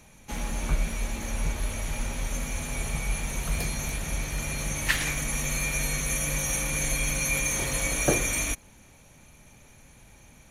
metall spoon rattling impulse 19.03.2020 17.44
this is the sound of the rattling sound of a metal spoon inside a mug on a water bottle on a drinking cooler.
ambient, experimental, noise, soundeffect